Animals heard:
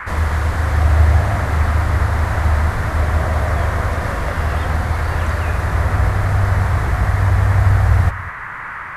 Baltimore Oriole